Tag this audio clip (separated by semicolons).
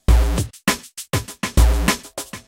Beat; Idrum; Misc